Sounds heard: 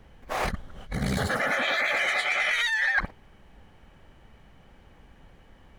livestock and farm animals and working animals, animal